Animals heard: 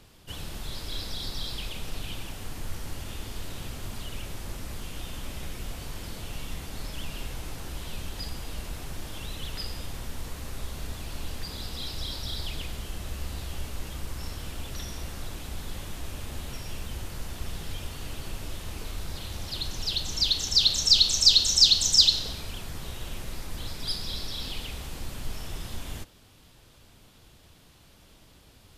Hairy Woodpecker, Mourning Warbler, Ovenbird, Red-eyed Vireo